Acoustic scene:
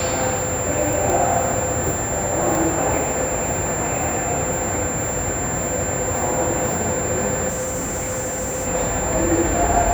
subway station